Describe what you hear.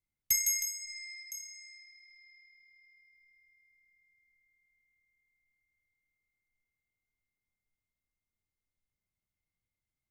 brass bell 01 take5
This is the recording of a small brass bell.
bell, brass, ding